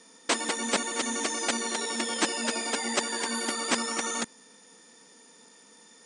More melodic sequences and events created with graphs, charts, fractals and freehand drawings on an image synth. The file name describes the action.